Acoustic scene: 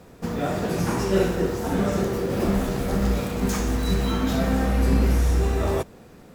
cafe